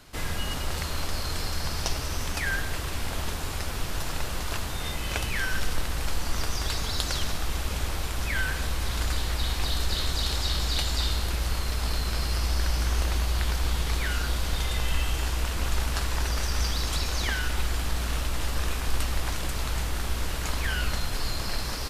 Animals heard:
Black-throated Blue Warbler, Cedar Waxwing, Chestnut-sided Warbler, Ovenbird, Veery, Wood Thrush